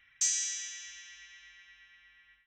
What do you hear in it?
Exotic Electronic Percussion46
electronic, exotic, percussion